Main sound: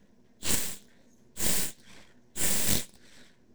sniff